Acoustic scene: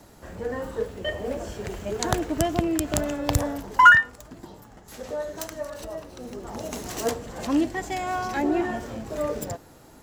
crowded indoor